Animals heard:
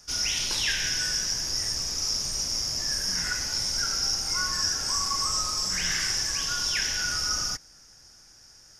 Gray Antbird, Screaming Piha, White-throated Toucan, unidentified bird